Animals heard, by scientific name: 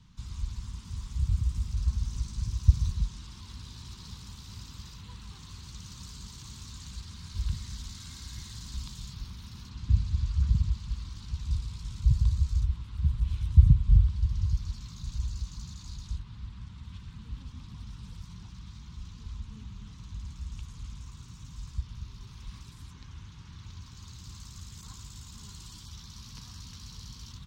Chorthippus biguttulus